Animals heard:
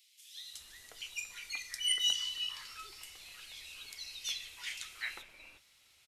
Hawaii Amakihi, Iiwi